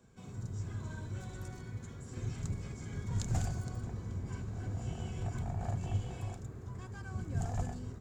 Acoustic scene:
car